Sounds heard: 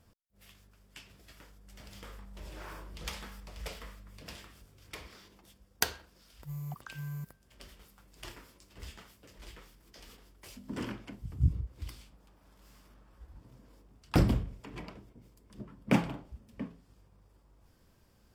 footsteps, light switch, phone ringing, window open close